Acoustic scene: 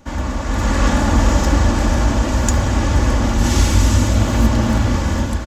street